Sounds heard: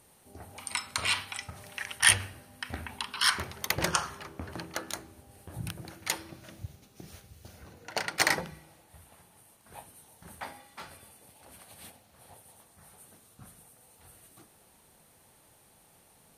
door open close, footsteps